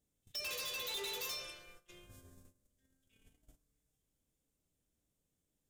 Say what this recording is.
short fragment of African music played with kora, an harp-like West African instrument:
Recorded with Soundman OKM mics into PCM M10 recorder. Equalized and normalized